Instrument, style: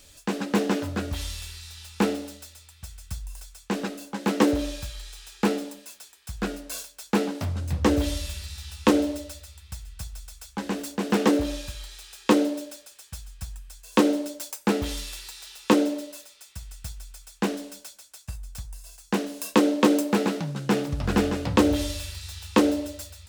drum kit, rock